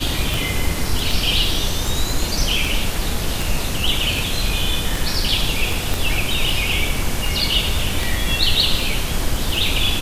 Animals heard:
Black-capped Chickadee, Eastern Wood pewee, Red-eyed Vireo, Wood Thrush